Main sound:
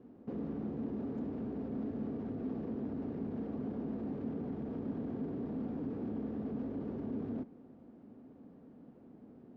fan